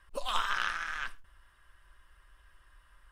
Human Good 07
A clean human voice sound effect useful for all kind of characters in all kind of games.